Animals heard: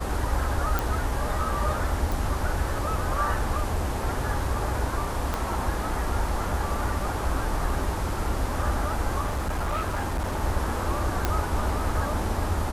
Canada Goose